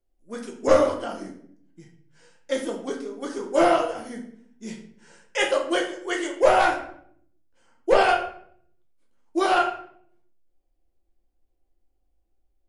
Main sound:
singing